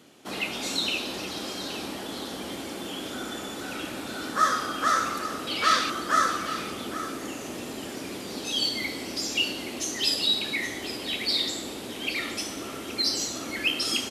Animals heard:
American Crow, Gray Catbird